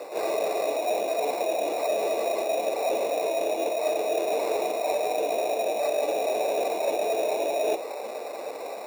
A recording of a wall clock sent through a Fuzz-Wah and Space Designer reverb in Logic Pro X.